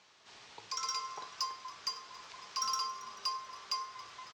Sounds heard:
phone ringing